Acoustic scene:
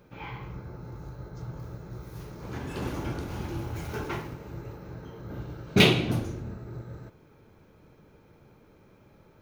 elevator